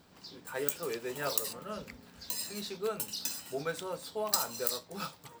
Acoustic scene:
restaurant